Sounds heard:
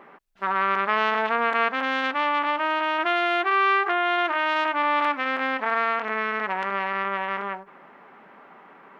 trumpet, brass instrument, musical instrument, music